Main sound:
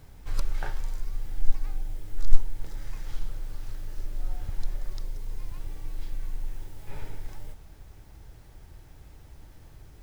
mosquito